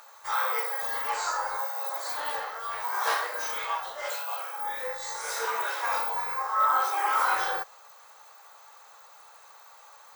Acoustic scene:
crowded indoor